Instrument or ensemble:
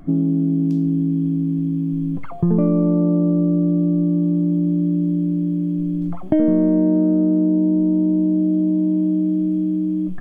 electric guitar